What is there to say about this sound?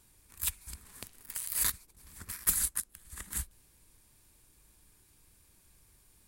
Queneau STE-151
crispy, sound, tiny